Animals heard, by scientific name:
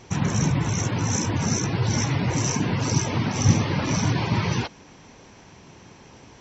Chorthippus mollis